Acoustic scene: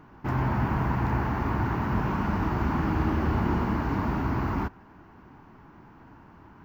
street